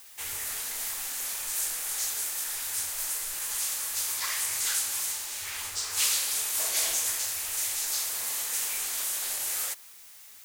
Me taking a bath.
bath, drip, shower, splash, water, wet